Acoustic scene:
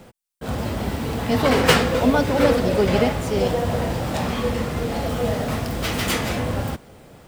cafe